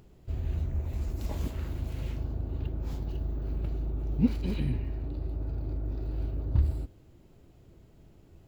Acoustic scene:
car